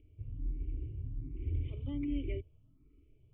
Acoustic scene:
car